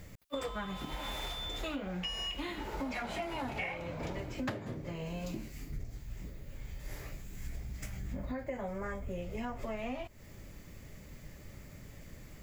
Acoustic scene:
elevator